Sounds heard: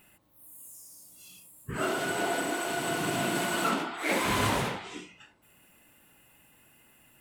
mechanisms